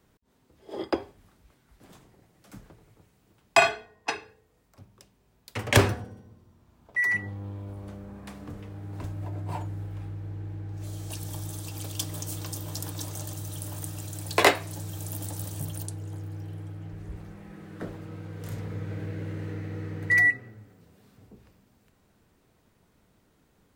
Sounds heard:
cutlery dishes, footsteps, microwave, running water